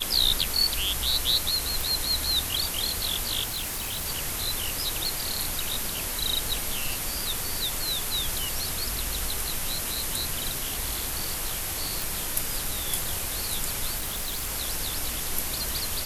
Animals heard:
Eurasian Skylark